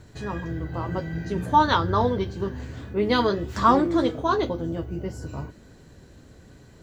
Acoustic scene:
cafe